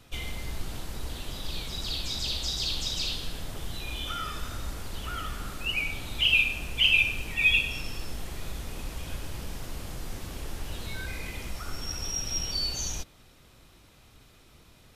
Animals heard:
American Crow, American Robin, Black-throated Green Warbler, Ovenbird, Red-eyed Vireo, Tufted Titmouse, Wood Thrush